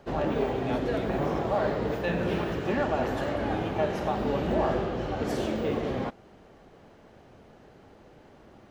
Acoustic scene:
crowded indoor